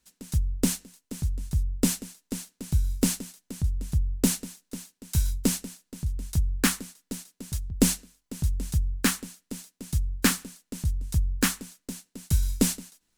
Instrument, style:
drum kit, funk